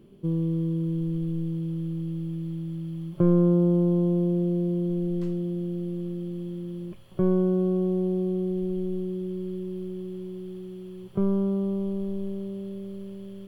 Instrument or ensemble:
electric guitar